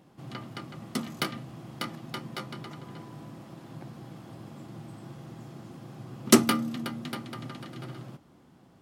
A semi-open window closing and open by the wind blows
Recorded with iPhone 4S microphone